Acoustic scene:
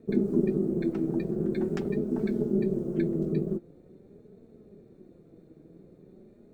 car